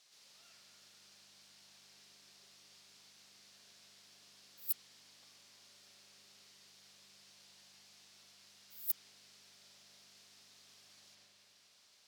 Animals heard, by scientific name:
Poecilimon affinis